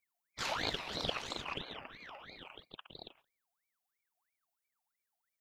An ogre like beast
beast, beasts, creature, creatures, creepy, growl, growls, horror, monster, noises, processed, scary